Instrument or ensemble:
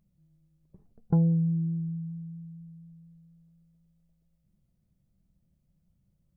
electric guitar